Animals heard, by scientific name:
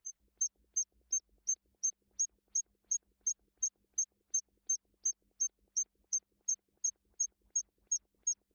Gryllodinus kerkennensis